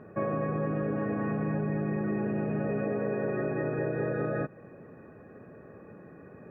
Once upon a time, this was some nice chords from my Rhodes. But now it is a granular drone mess.
atmosphere, ambient, drone, rhodes